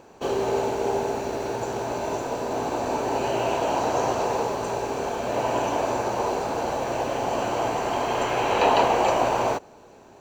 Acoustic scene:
car